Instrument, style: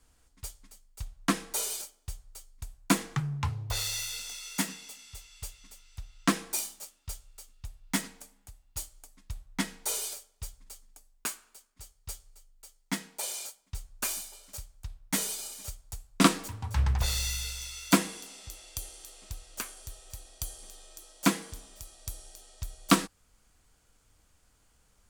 drum kit, blues